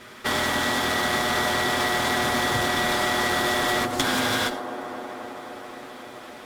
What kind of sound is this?
canon printer warming up
sci, lab, alien